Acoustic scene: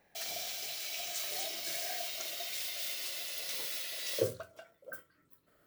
restroom